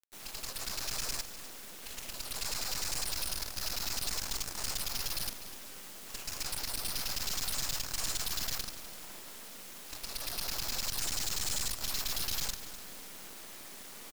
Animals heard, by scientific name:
Chorthippus eisentrauti